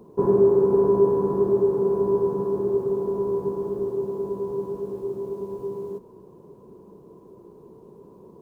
Title Bang ( Steel )
Used for title graphics.
I have decided to make this freely available under the
Created using Adobe Audition.
title, effects, special, title-graphics, intro, graphics, title-bang, clang, graphic-effects, special-effects, audio-effects, intro-title, metal, steel, bang, title-intro